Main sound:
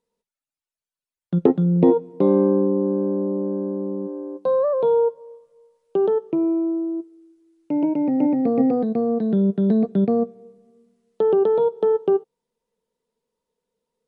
piano